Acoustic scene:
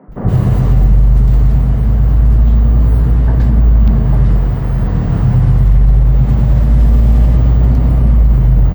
bus